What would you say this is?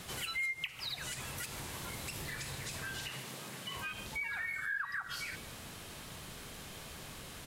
New Zealand native Bellbird (Korimako). Recorded on Kapiti Island, a bird sanctuary on the West Coast of the North Island, NZ. Recording was made at some feeder stations set up for the native Stitchbird (Hihi) but it seems that the Bellbird was the predominant species on the day. This is in a light forest setting with a large number of birds moving around calling.
NZ, H2N, New-Zealand, Birdcall, Kapiti-Island, Field-recording